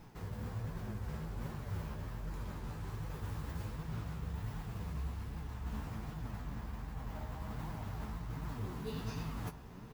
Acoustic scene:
elevator